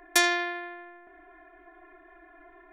Plucked
Guitar
Single-Note